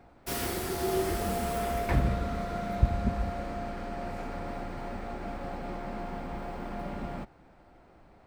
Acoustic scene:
subway